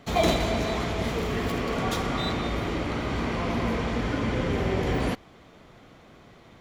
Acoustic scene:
subway station